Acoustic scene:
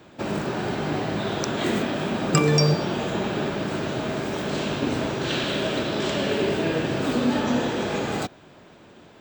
subway station